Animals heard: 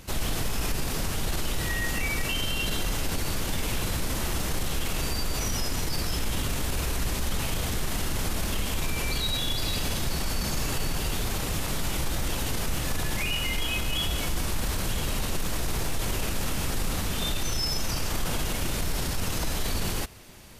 Hermit Thrush